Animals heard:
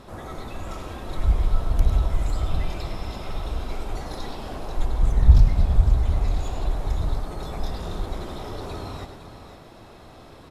Canada Goose, Red-winged Blackbird, unidentified bird